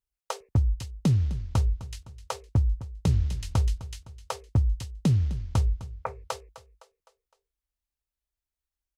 SlowZouk2 60 BPM
Slow zouk drum beat loop